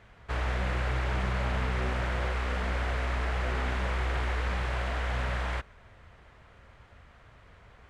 This is a table fan recorded at 3 speeds. 2 AT 2020s equally spaced for decent stereo width.